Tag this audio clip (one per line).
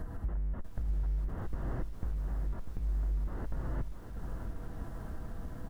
distortion
minimal
lo-fi
loop
noise
hard
beat
bass
drum